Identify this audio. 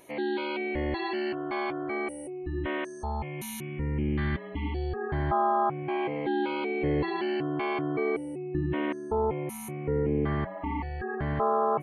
A shuffled and heavily processed sample from the spectrum synth room in Metasynth. It is completely smoothed and normalized then sped up, it is nearly impossible to tell it is made from a female voice. The original input was myself singing part of the song Strangest Thing by Clare Maguire.